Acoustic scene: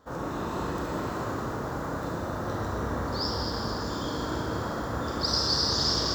park